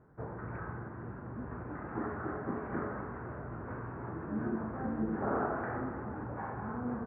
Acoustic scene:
restaurant